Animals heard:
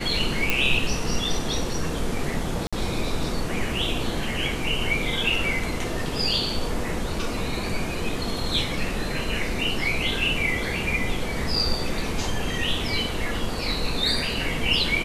Iiwi, Red-billed Leiothrix